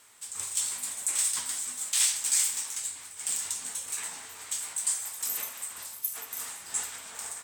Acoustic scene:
restroom